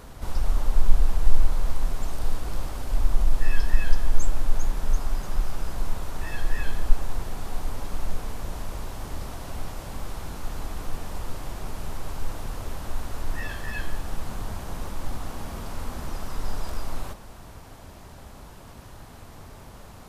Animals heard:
Blue Jay, Yellow-rumped Warbler